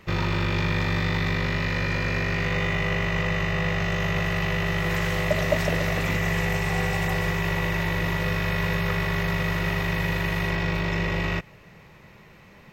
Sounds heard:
coffee machine, microwave, running water